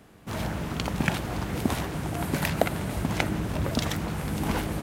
[005] walking around the harbor
date: 2011, 30th Dec.
time: 11:20 AM
gear: Zoom H4 + Rycote MINI Windjammer
place: Castellammare del Golfo (Trapani)
description: Walking around the harbor I stop at a point where the sound of cars and boats in the distance mingled with the sound of some aquatic animals. Recording very windy.
steps, boats, wind